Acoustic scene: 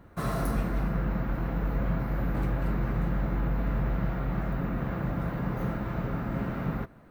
elevator